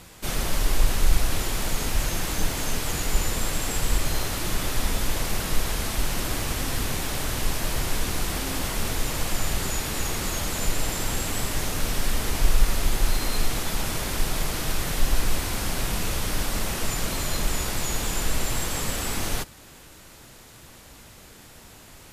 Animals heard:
Golden-crowned Kinglet, Mountain Chickadee